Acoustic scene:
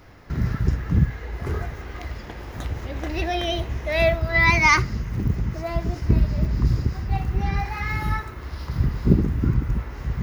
residential area